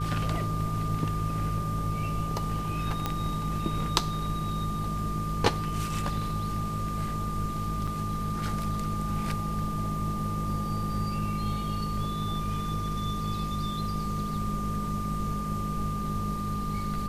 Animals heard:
Canada Warbler, Northern Parula, Pine Warbler, Swainson's Thrush, White-throated Sparrow